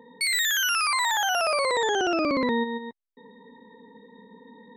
07-Galaga Dive 2
This sound, created with OpenMPT 1.25.04.00, is what I will use in a custom game creation. The game is "Galaga Arrangement Resurrection."
arcade, games, video-games